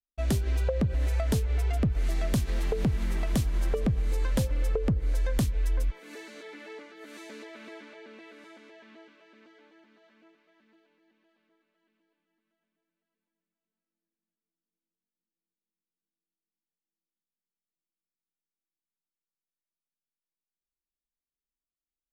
HV Loops (2014) - This Past
!SO HERE THEY ARE!
There is no theme set for genre's, just 1 minute or so for each loop, for you to do what ya like with :)
Thanks for all the emails from people using my loops. It honestly makes me the happiest guy to know people are using my sound for some cool vids. N1! :D
x=X
bass, compression, electronic, eq, full-loop, fx, hats, kick, lead, limiter, loop, mastering, mix, pads, snare, synths